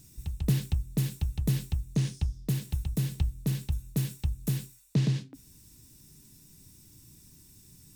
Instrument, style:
drum kit, rock